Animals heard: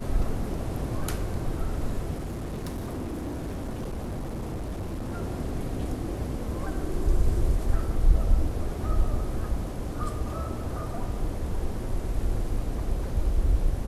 Canada Goose